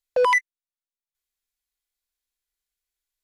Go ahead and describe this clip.
Simple Computer Beep 1
Simple, Count, Computer, Robot, Beep, Arcade, Numbers, Counting, 1, Countdown